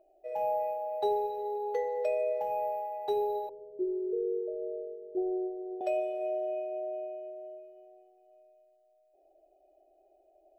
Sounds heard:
mallet percussion, percussion, musical instrument, music